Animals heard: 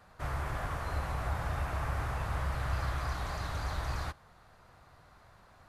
Northern Cardinal, Ovenbird